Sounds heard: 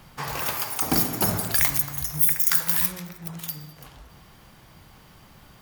footsteps, keychain